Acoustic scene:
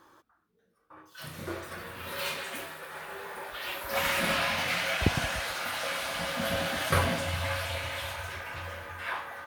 restroom